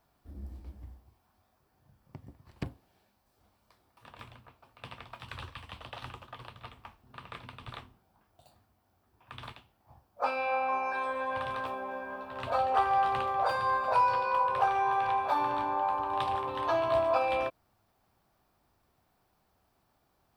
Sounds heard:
keyboard typing, phone ringing